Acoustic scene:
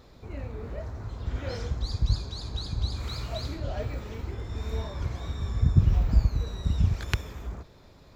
park